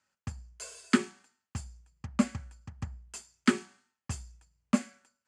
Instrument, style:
drum kit, funk